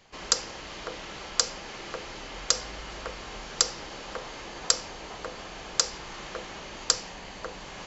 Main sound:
valve